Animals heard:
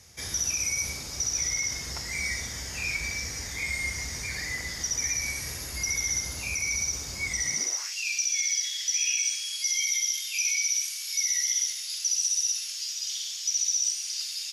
Amazonian Barred-Woodcreeper, Amazonian Grosbeak, Cinnamon-throated Woodcreeper, Long-winged Antwren, White-necked Thrush